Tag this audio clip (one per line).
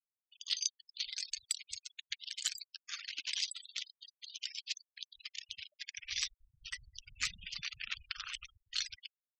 OWI
Shells